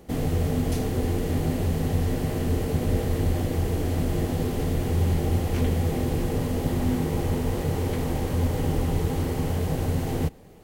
Cruiseship - inside, crew cabin daytime (air condition, low engine sound, occasional sounds from the next cabin). No background music, no distinguishable voices. Recorded with artificial head microphones using a SLR camera.